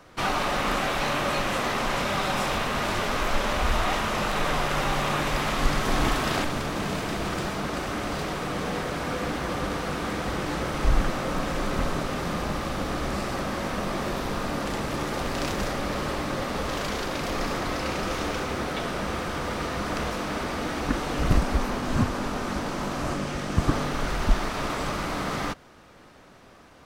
On the way home, I made a few recordings. In this one you can hear the train before mine as it leaves, it sounds pretty interesting. Mono.
catalunya-express, charging, field, futuristic, laser, leaving, minidisc, mz-r50, platform, recording, speed, train